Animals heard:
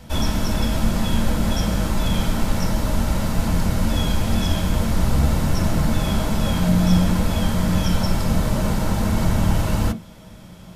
Blue Jay, Red Squirrel